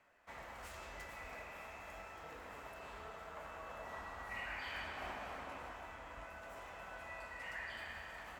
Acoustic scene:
subway station